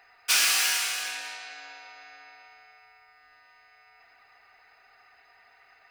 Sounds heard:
hi-hat, cymbal, percussion, musical instrument, music